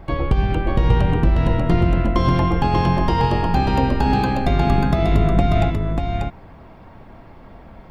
portal 40 sec
game, portal, rmx